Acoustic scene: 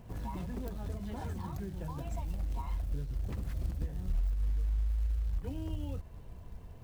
car